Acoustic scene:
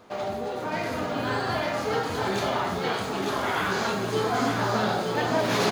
cafe